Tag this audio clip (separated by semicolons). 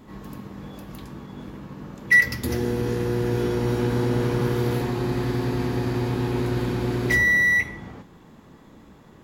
Heating-Up-Food; Kitchen; Machine; Microwave; Warm